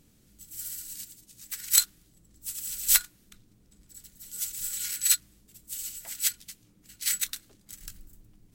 slinky Copy
coil, thrill, impact, evil, coins, machine, ghost, sac, garcia